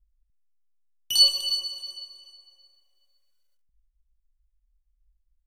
A Computer/game pick-up or notification sound
computer, game, notification, ping